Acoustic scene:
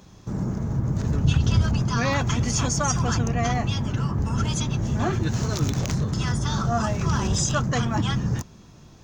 car